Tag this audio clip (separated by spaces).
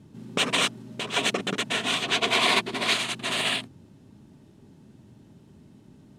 Foley sample